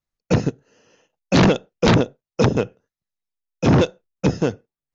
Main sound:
cough